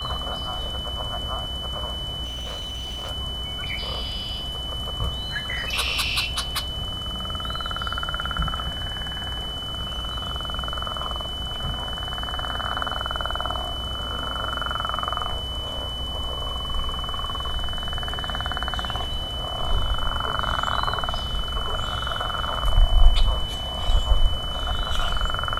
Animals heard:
Common Grackle, Eastern Phoebe, Red-winged Blackbird, unidentified bird